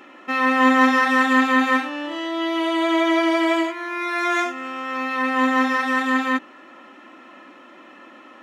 Synthethic Violin
My keyboard Violin sound recorded with Music studio. Short phrase in D-